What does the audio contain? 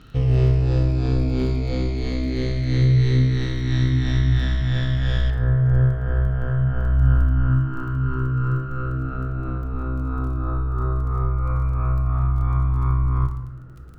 Oscillating saw
Made on a Waldorf Q rack